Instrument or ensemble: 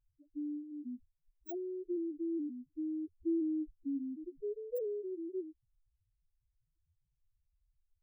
acoustic guitar